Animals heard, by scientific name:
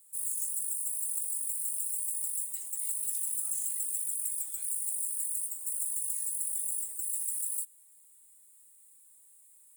Decticus albifrons